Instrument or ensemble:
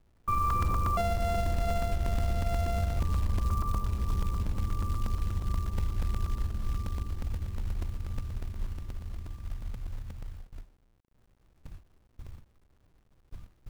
grand piano